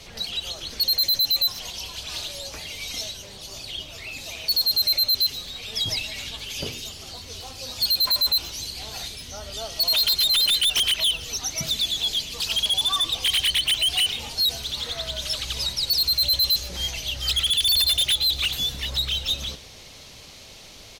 porto birdmarket 24
Porto, Portugal, 19.July 2009, Torre dos Clerigos: Tropical birds in cages on a birdmarket. Few birds whistling in foreground, other birds and human voices in the background.